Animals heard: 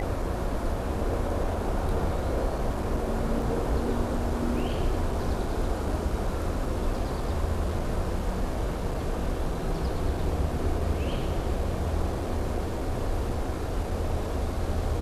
Great Crested Flycatcher